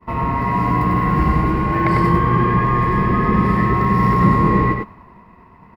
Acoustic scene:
subway